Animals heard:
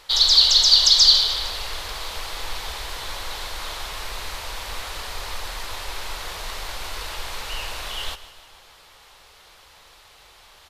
Ovenbird, Scarlet Tanager